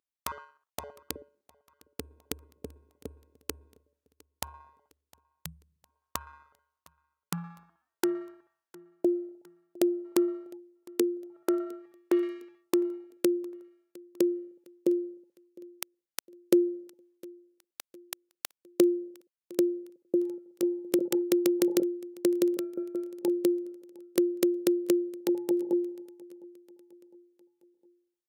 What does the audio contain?
percussion made in BLOK modular. Kind of morphs around but plenty of bongos and some kind of shaker towards the end. You can maybe get a couple of claps out of the end part too. Sometimes sounds a little too FM-y (think Sega Genesis sounds) but others sound pretty organic imo